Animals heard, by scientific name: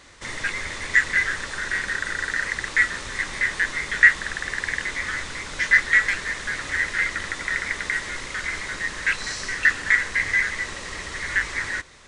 Boana bischoffi, Sphaenorhynchus surdus